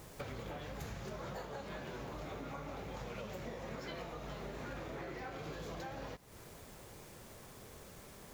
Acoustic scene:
crowded indoor